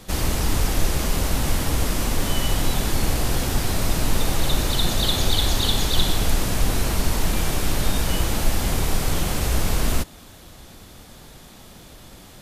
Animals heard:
Eastern Wood pewee, Hermit Thrush, Ovenbird